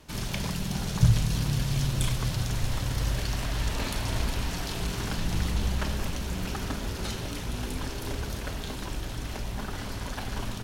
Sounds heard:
motor vehicle (road), rain, vehicle, water